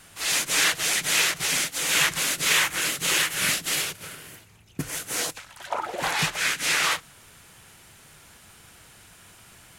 Maton pesu laiturilla / Washing a rug with a brush on a wooden jetty on a lakeside, water dripping
Mattoa pestään harjalla puisella laiturilla järven rannalla, vesi valuu, kesä.
Paikka/Place: Suomi / Finland / Lohja, Retlahti
Aika/Date: 18.07.1985